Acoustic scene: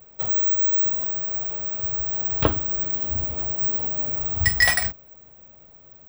kitchen